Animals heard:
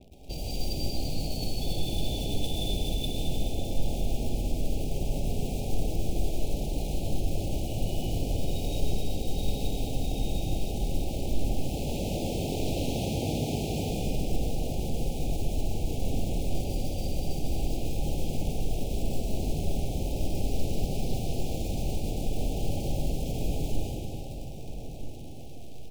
Common Yellowthroat, Northern Parula, Ovenbird, White-throated Sparrow